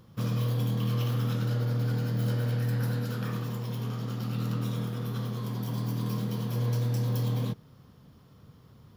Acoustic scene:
restroom